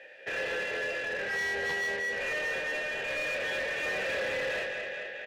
Horror theme
I was messing around with audacity and paul-stretch. And geezzzz. This is like Satan's choir and instruments-from-the-underworld had a baby.